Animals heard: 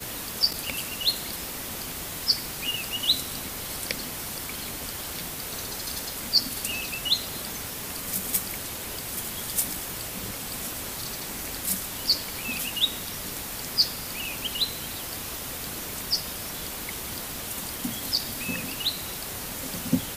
Red-backed Scrub-Robin